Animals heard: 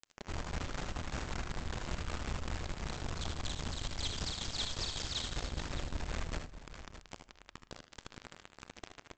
Ovenbird